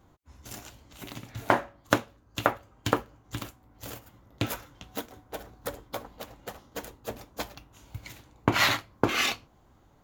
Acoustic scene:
kitchen